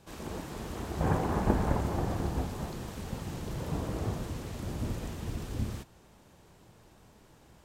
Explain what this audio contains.
Rain, Thunder, Short
field-recording, lightning, nature, rain, storm, thunder, thunderclap, weather